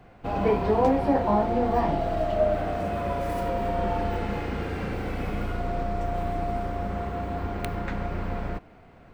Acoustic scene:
subway